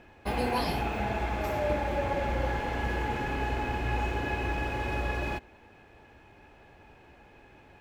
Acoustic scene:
subway